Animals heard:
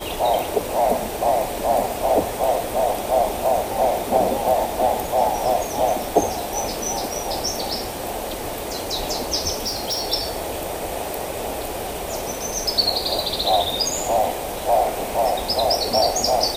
Brown Woodland-Warbler, Hartlaub's Turaco